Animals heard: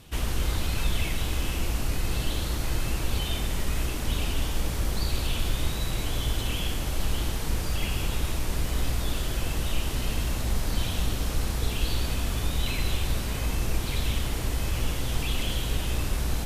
Eastern Wood pewee, Red-breasted Nuthatch, Red-eyed Vireo